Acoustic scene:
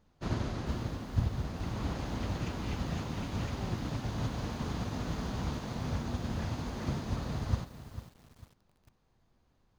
park